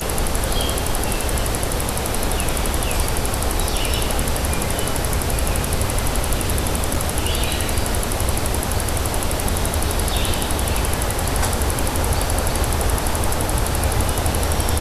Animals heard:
Red-eyed Vireo, Tufted Titmouse